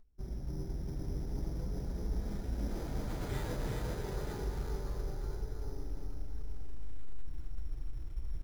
Orchestra Cluster Hit (120 BPM)
Cinematic Cluster Hit with a small orchestra touch.
Cinematic, Cluster, Effect, FX, Film, Hit, Movie, Sound